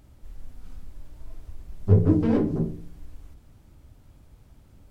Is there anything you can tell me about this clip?
Wasser - Badewanne voll, Bewegung
Filled bathtub with movement sounds
bathtub, field-recording, filled, movement